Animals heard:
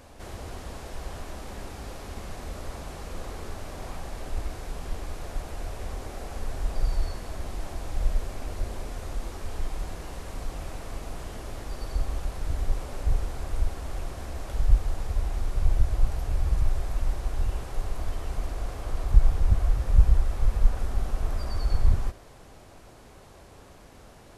Red-winged Blackbird